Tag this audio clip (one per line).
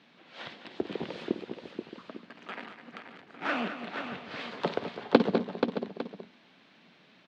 abrindo
bolsa
ziper